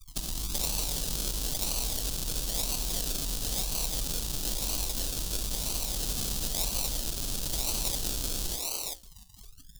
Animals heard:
Hawaii Amakihi, House Finch